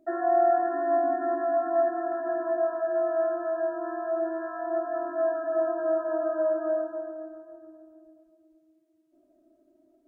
discordant voices ew54b
Strange discordant voices. Part of my Atmospheres and Soundscapes 2 pack which consists of sounds designed for use in music projects or as backgrounds intros and soundscapes for film and games.
cinematic, dark, ambience, electronic, voice, music, processed